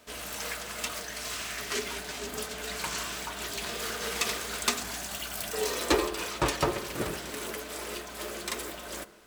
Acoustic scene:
kitchen